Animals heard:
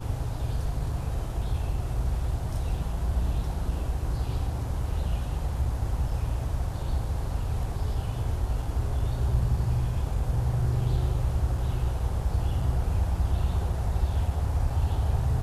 Red-eyed Vireo